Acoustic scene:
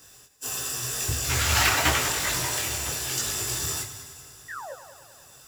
kitchen